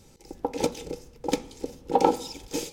Sound of a toilet brush cleaning itself in its container.
Sounds as brushing plastic several times.